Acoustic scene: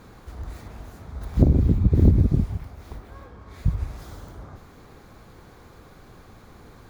residential area